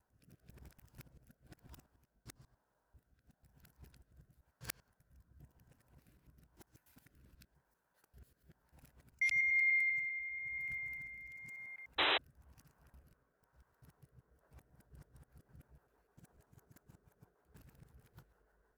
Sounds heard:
phone ringing